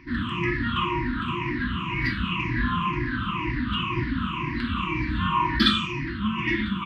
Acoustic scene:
cafe